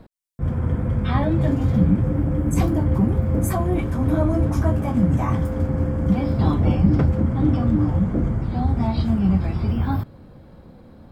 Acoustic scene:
bus